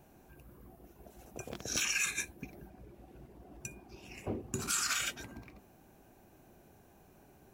scraping-fork
A thin metal fork scraping a ceramic plate plus the fork hitting the side of the plate.
ceramic, clinking-silverware, fork, metal, scrapping